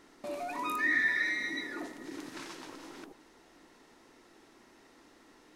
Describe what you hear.
Samples taken of bull elk bugling during the fall rut in Evergreen, Colorado.
Autumn, Elk, Fall, Rut, Bugle, Mating, Bull, Antlers, Hunting, Call